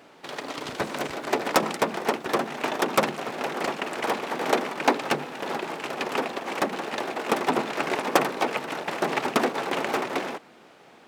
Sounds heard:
rain, water